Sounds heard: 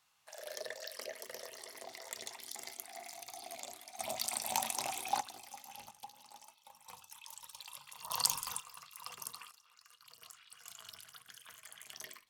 liquid